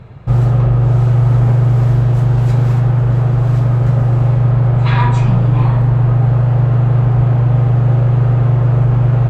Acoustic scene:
elevator